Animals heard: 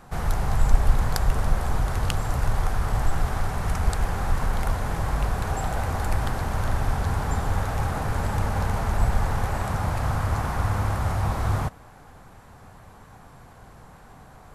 unidentified bird